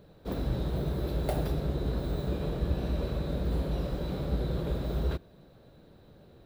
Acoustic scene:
subway station